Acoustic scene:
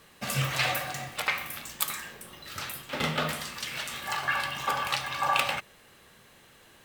restroom